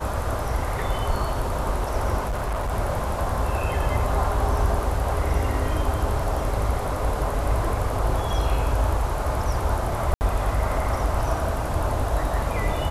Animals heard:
Eastern Kingbird, Wood Thrush